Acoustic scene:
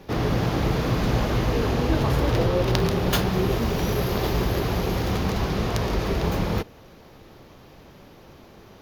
bus